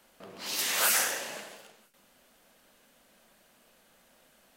a miscellaneous whish-like noise
miscellaneous, whish